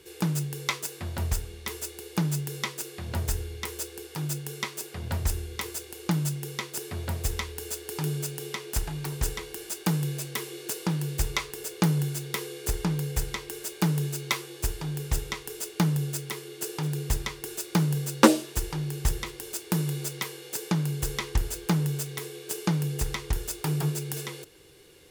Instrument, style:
drum kit, afrocuban